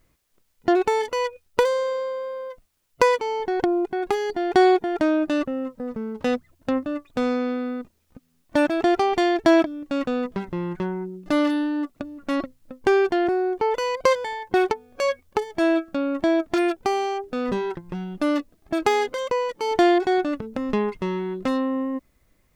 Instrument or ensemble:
acoustic guitar